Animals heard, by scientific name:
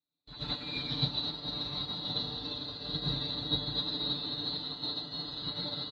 Cyclochila australasiae